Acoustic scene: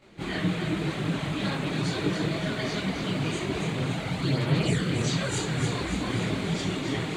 subway